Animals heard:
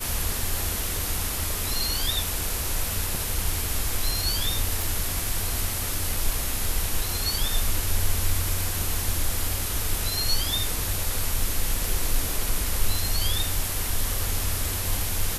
Hawaii Amakihi